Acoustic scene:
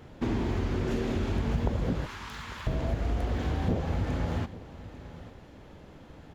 street